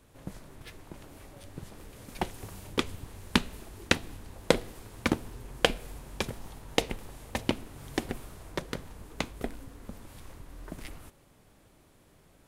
sound of steps on stairs in a street